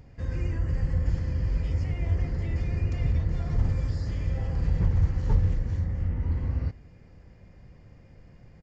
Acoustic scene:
car